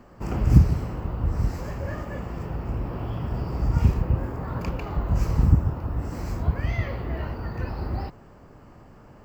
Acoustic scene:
street